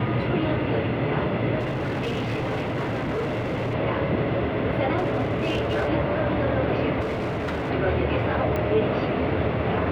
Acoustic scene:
subway